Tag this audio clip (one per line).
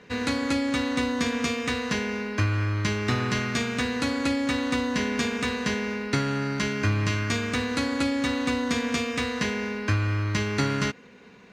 Records
acoustic-piano
Piano
Keys
melody